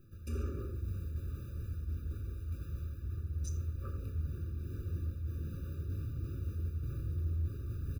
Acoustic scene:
elevator